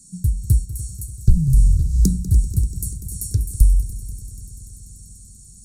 reverb short house beat 116bpm with
reverb short house beat 116bpm
dance, rave, house, 116bpm, loop, electronic, electro, beat, club, techno, trance